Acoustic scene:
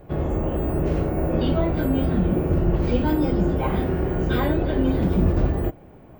bus